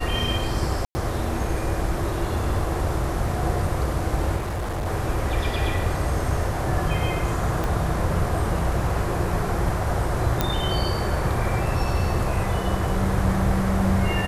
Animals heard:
Wood Thrush